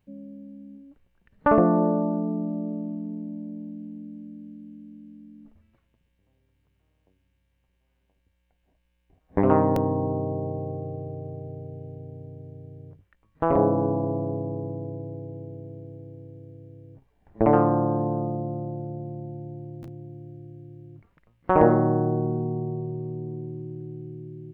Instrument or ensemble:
electric guitar